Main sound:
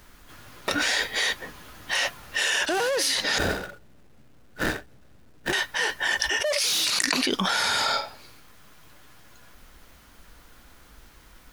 sneeze